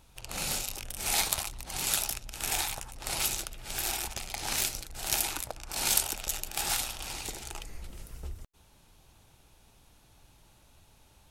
Arroz-passos-terra-cascalhos-mastigando